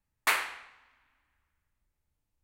Clap at Two Church 3
Clapping in echoey spots to map the reverb. This means you can use it make your own convolution reverbs
reverb, impulse-response, reflections, room, convolution-reverb, bang, clap, spaces